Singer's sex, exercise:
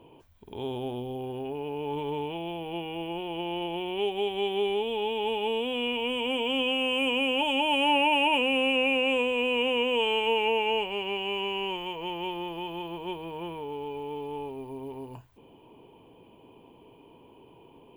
male, scales